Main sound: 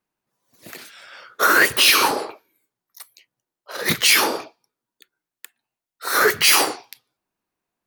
sneeze